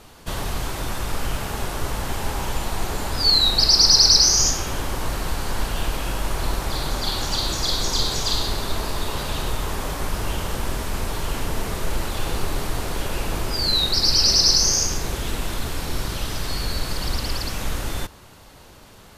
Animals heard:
Black-throated Blue Warbler, Black-throated Green Warbler, Blackburnian Warbler, Ovenbird, Red-eyed Vireo